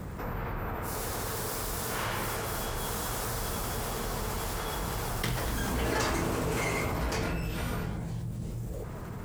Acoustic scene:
elevator